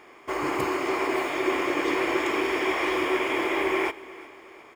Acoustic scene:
car